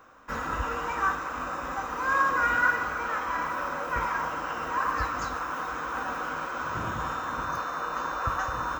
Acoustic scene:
park